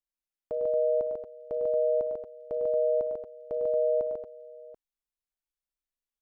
A busy signal, made from scratch.
busy, dtmf, signal